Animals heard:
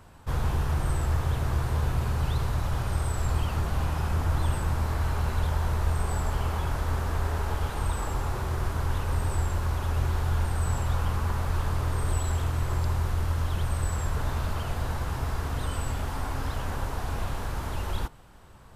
Cedar Waxwing, Red-breasted Nuthatch, Red-eyed Vireo